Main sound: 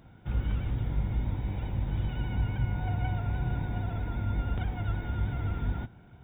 mosquito